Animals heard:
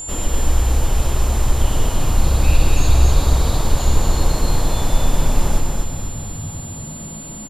Black-capped Chickadee, Brown Creeper, Pine Warbler, Scarlet Tanager